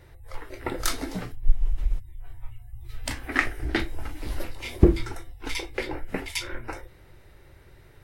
Sitting On Office Chair
Used in quite office space.
indoors, chair, human